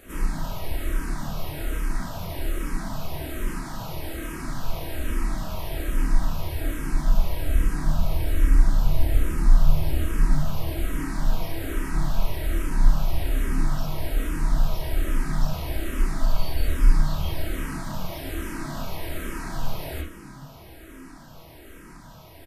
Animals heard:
White-crowned Sparrow